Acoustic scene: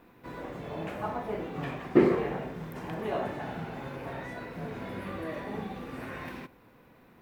cafe